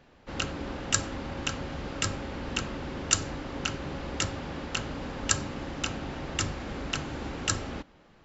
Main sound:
valve